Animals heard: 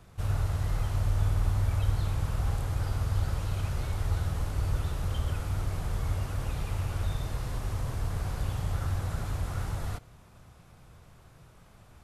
Gray Catbird